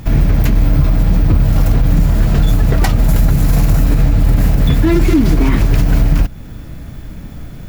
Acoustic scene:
bus